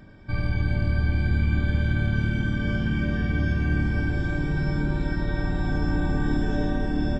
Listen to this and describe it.
terror ambience
Digitally made, though I can't remember what I exactly did... probably clicked a few buttons and pushed my keyboard around a few times 'till something happened in my program (was it even running when I did that?)
enjoy :)
alien, aliens, ambient, apocalypse, background, creepy, dark, drone, haunted, hidden, horror, mysterious, phantom, scare, scared, scary, sinister, spooky, suspense, terrifying, terror, x-com, xcom, zombie, zombies